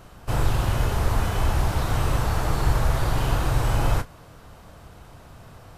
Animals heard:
Cedar Waxwing, Red-breasted Nuthatch